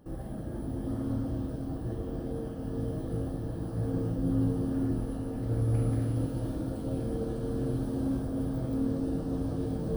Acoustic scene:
elevator